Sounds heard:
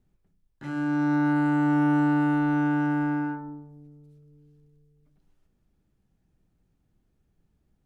bowed string instrument, musical instrument, music